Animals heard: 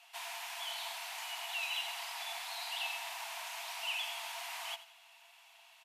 Hermit Thrush, Red-eyed Vireo